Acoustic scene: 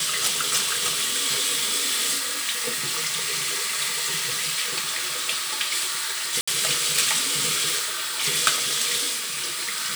restroom